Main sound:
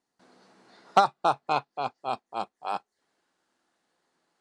laughter